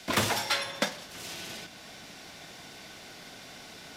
die single 3
die, industrial, machine, factory, field-recording, metal, processing